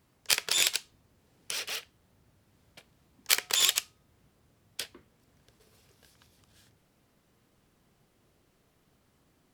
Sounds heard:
camera, mechanisms